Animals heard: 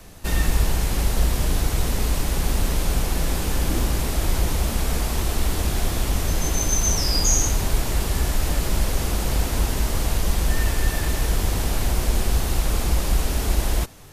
Black-throated Green Warbler, Blue Jay